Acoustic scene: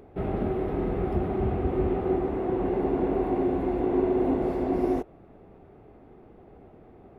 subway